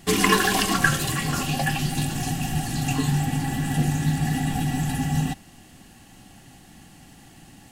This is a normal flush from a Mariott hotel in Mooresville, North Carolina, United States. I used an Audio-Technica AT-822 single-point stereo mic and a Zoom h4 to capture it.